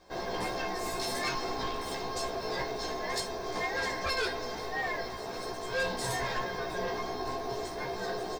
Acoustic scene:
residential area